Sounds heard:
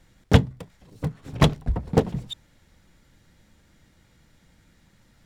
thump and thud